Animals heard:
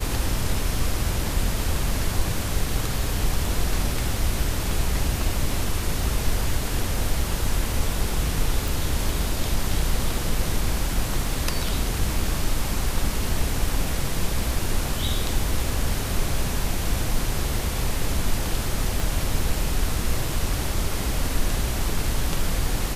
Blue-headed Vireo